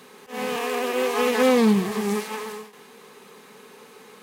Bee Buzzing
Bee, buzz, buzzing, fly, humming